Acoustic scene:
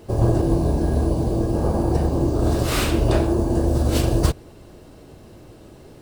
elevator